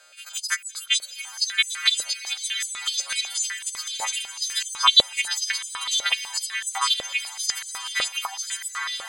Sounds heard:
water tap and faucet, domestic sounds and home sounds